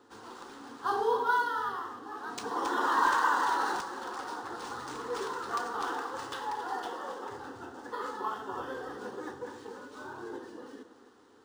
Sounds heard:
applause, crowd, human group actions